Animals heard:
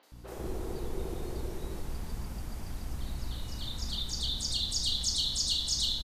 Ovenbird, Pileated Woodpecker, Winter Wren